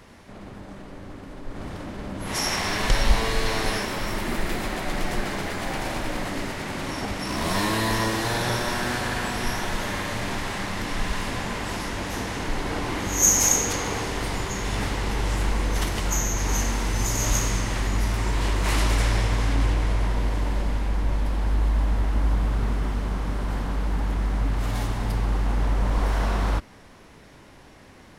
1 minute of Brisbane city around midnight.